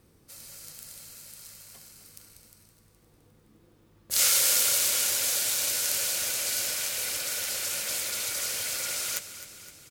Water evaporating once dropped onto a hot pan - take 6.
evaporate, water, ice, steam, vapour, kitchen, hiss